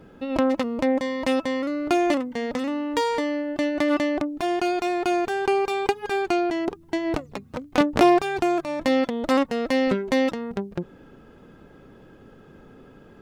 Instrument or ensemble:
acoustic guitar